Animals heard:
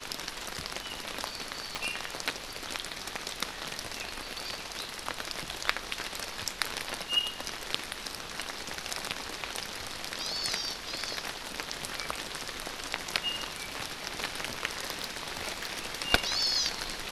Apapane, Hawaii Amakihi, Iiwi